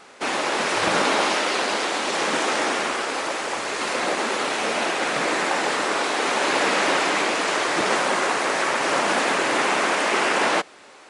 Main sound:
waves